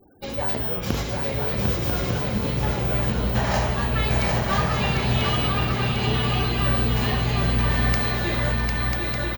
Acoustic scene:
cafe